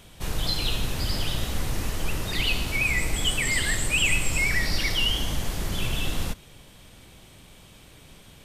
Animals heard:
Black-and-white Warbler, Black-throated Green Warbler, Red-eyed Vireo, Rose-breasted Grosbeak